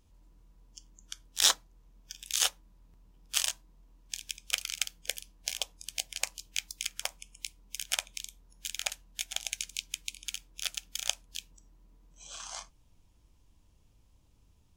A velcro wallet ripping and rubbing on itself
click, effect, foley, fx, interaction, object, rip, sfx, sound, sound-effect, soundeffect, velcro